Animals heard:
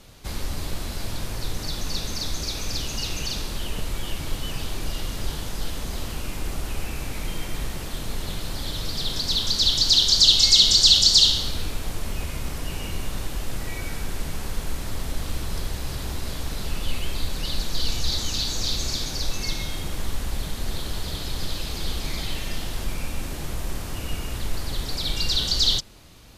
American Robin, Ovenbird, Scarlet Tanager, Wood Thrush